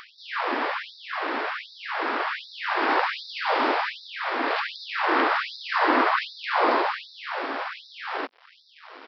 London UK Traffic 2 Feb 2013
This is a stereo recording of traffic ambience in Greenwich, London, UK. This recording is unedited, so it will need a bit of spit and polish before use.
bus, car, city, early, london, morning, road, traffic, uk, urban, van